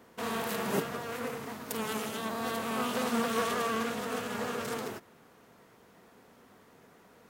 20100423.rosmary.shrub
Buzzing bees on a Rosemary shrub, background with birds singing, dogs barking, and Rooster calls. Some wind noise. Sennheiser MKH60 + MKH30 into Shure FP24 preamp and Olympus LS10 recorder. Decoded to mid-side stereo with free Voxengo VST plugin. Recorded near Castril, Granada (S Spain)
dogs, buzz, bees, spring, birds, cock, rosemary, field-recording, flowers